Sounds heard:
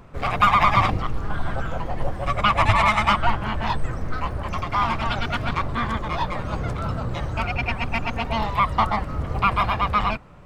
bird, fowl, wild animals, animal, livestock and farm animals and working animals